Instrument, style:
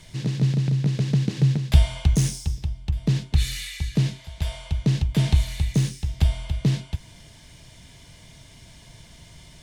drum kit, blues